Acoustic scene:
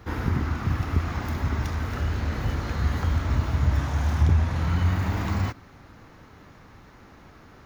street